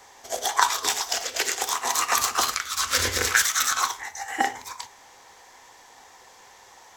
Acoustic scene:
restroom